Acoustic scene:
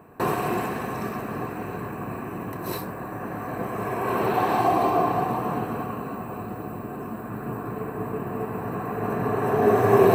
street